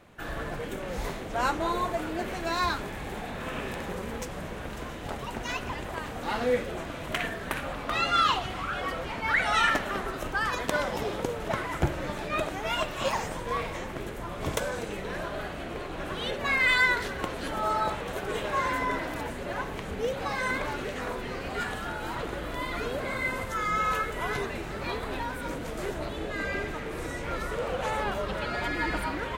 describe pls
20061222.christmas.ambiance.04
street ambiance during Christmas in Seville, Spain. Voices of people passing, happy kids play around
street, christmas, ambiance, winter, spain, binaural, city, field-recording, children